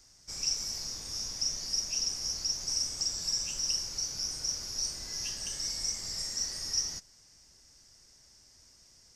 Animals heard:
Black-faced Antthrush, Long-billed Woodcreeper